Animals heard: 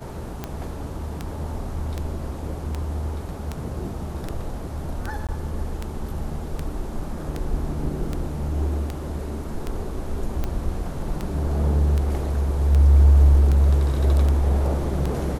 Canada Goose